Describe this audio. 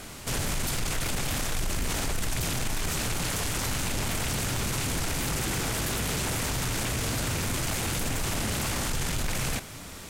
early spring storm
This is a segment of a larger recording of a thunderstorm from March 24, 2012, in Greensboro, North Carolina, USA, including some small hail. This was taken on the night of March 24, 2012, with an Olympus LS100 and an Audio Technica AT-822 single-point X/Y stereo microphone.